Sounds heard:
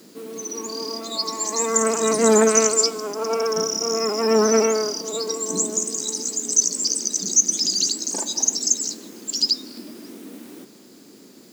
bird, insect, wild animals, animal